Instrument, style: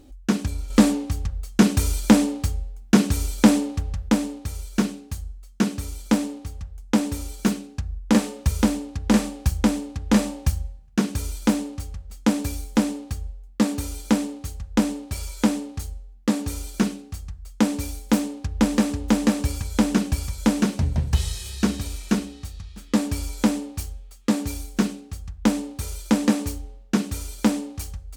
drum kit, afrobeat